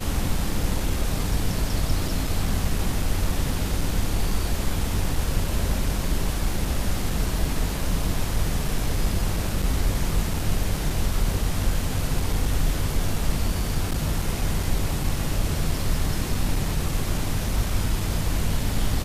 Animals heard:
Black-throated Green Warbler, Ovenbird, Yellow-rumped Warbler